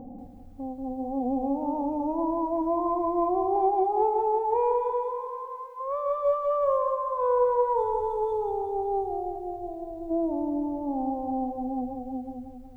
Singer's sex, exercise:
male, scales